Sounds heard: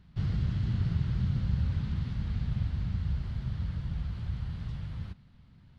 fixed-wing aircraft and airplane, aircraft, vehicle